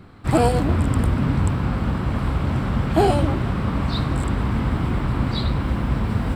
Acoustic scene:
residential area